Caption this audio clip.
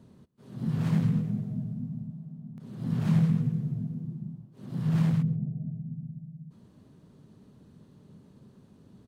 Bronze Dragon Fly
Sound for a bronze-feathers Dragon.